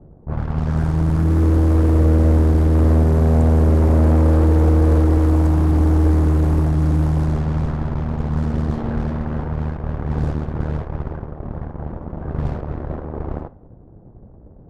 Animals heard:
American Crow